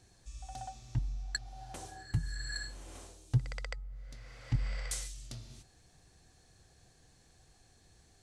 digi cow
Here is a short loop,made from a few of my synths and a few pots,spoons...